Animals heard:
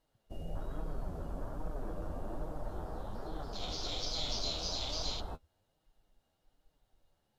Hermit Thrush, Ovenbird